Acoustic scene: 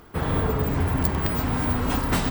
bus